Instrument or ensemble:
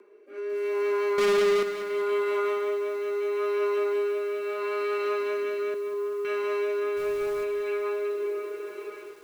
cello